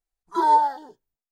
Dialogue, Pained Yelp, Loud, A
Some pained vocal exclamations that I recorded for a university project. My own voice, pitched down 20%. These are the original stereo files, though I suggest converting them to mono for easier use in your projects.
An example of how you might credit is by putting this in the description/credits:
The sound was recorded using a "H6 (XY Capsule) Zoom recorder" on 15th December 2017.